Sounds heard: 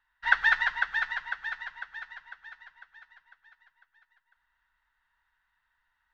bird vocalization and bird call and bird song, bird, wild animals, animal